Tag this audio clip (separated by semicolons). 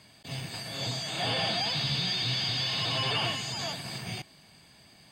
Electronic; Machines